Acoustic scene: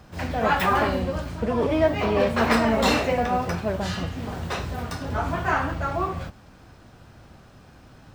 restaurant